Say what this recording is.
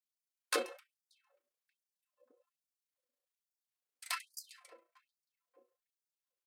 Throwing something into a bin,OWI
Throwing something away into a bin
bin, garbage, bottle, throw, rubbish, container, trash